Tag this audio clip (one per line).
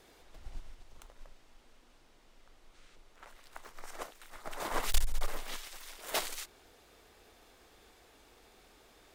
nature
field-recording
mono